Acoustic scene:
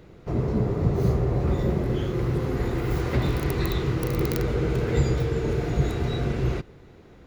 subway